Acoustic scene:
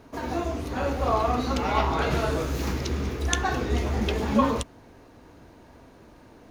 restaurant